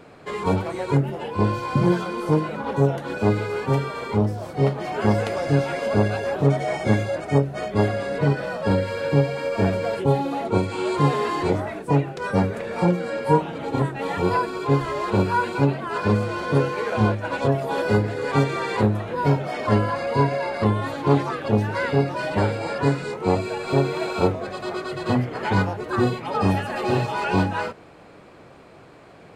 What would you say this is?
traditional bavarian folk music2
People sitting in the backyard of a bar in a small village in the center of the Eifel mountain region of western Germany, talking and listening to a two man band (brass tuba and akkordion) performing typical folkloric tunes of southern Germany and the Alps.Zoom H4n
pub, beer, band, openair, folkmusic, Switzerland, akkordion, Bavaria, fieldrecording, brass, Austria, bar